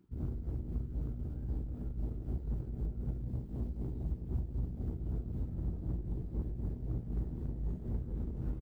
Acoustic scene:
residential area